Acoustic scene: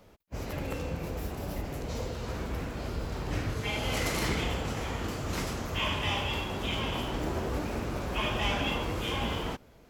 subway station